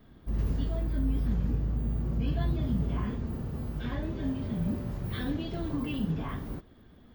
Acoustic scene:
bus